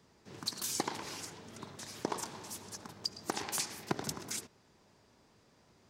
tennis match
Mixed for broadcast, stereo fx from ATP tennis tournament in Rotterdam, netherlands.
sennheiser 416 mics on playing field, AT stereo shotgun from under umpire chair aimed at net, 4 neuman km140 mics for crowd reaction..
atp, sports, tennis, match, broadcast, effects